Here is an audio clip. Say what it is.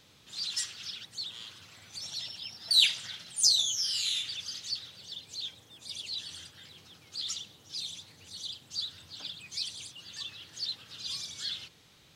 20070228.starlings.sparrows
Starling calls and Common Sparrow chirps